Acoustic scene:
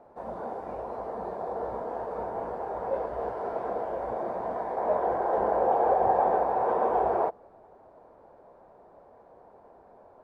street